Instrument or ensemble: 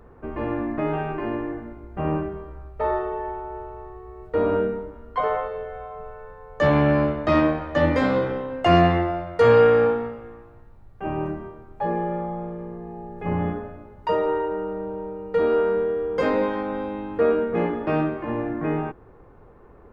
solo piano